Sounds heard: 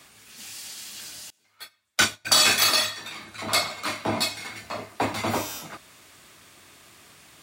bell ringing, cutlery dishes, running water